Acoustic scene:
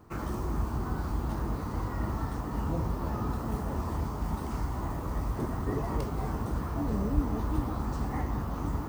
park